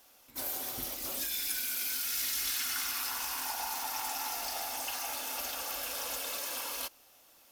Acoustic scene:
kitchen